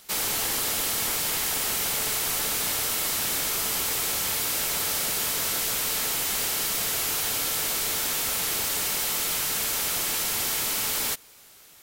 chaotic resonances that soon falls into more and more chaotic behavior.
quite a smooth chaotic noise sound.
made from 2 sine oscillator frequency modulating each other and some variable controls.
programmed in ChucK programming language.
sine, programming, sci-fi, chuck, chaos